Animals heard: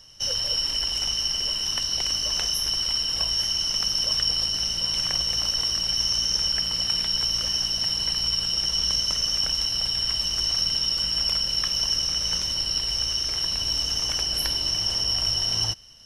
White-eared Ground-Sparrow